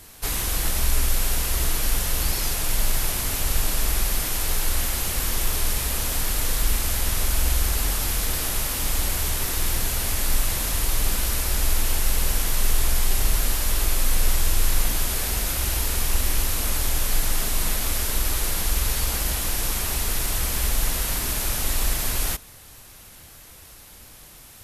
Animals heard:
Hawaii Amakihi